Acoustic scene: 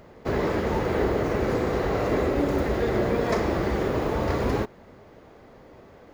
crowded indoor